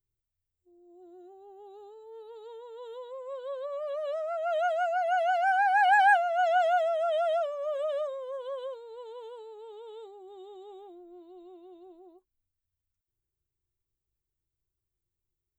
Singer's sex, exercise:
female, scales